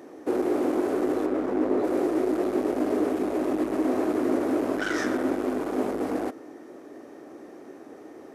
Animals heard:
American Crow